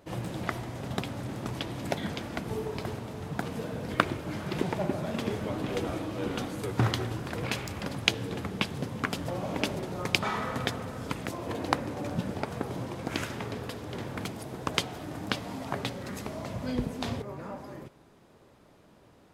5-1 Street, people
people on the street